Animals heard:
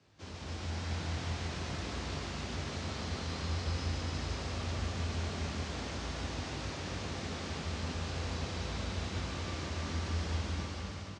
Yellow-rumped Warbler